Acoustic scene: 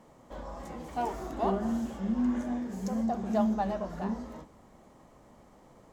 crowded indoor